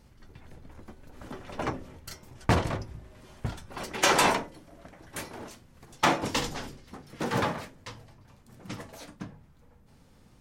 metal delivery dolly with milk crates push through double door and into depanneur corner store store banging around bgsound2
corner, store, milk, push, double, through, delivery, dolly, banging, depanneur, crates, around, metal, door, into